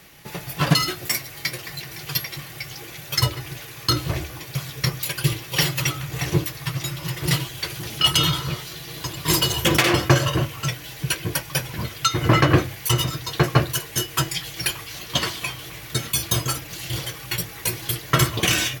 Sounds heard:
cutlery dishes, running water